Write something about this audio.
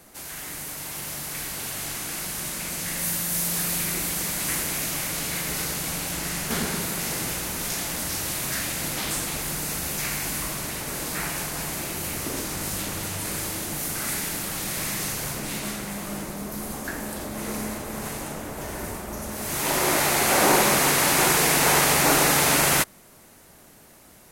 Clara Hose cleaning floor
Cleaning of floor with a hose.